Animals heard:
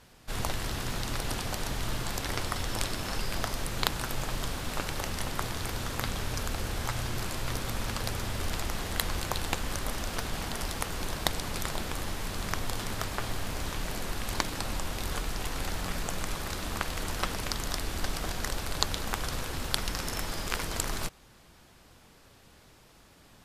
Black-throated Green Warbler